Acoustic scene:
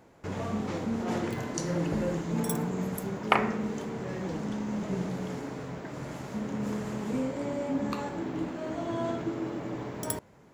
restaurant